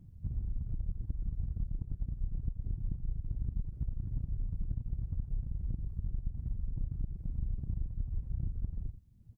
Maybe useful for something science fiction, maybe the inside of a space ship or the lower decks of a space station, the engine room …
From my Behringer 2600 synth.
My own patch.
Recorded with Yamaha MG12XUK Mixer.